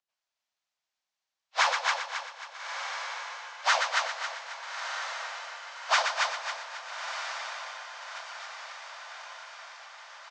f Synth Whoosh 19
Swing stick whooshes whoosh swoosh
Swing, swoosh, whooshes, whoosh, stick